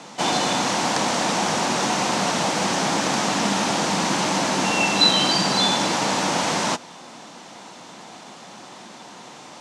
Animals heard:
Hermit Thrush